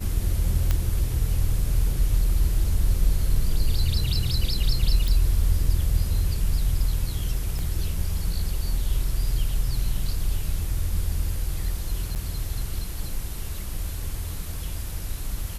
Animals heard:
Eurasian Skylark, Hawaii Amakihi